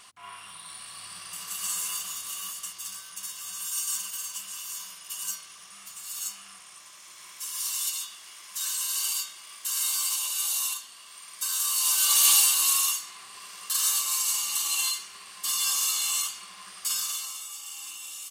Metal disc grinder cutting concrete recorded outdoors, from a 3 meters (9ft) distance.
Zoom H6
XY stock microphones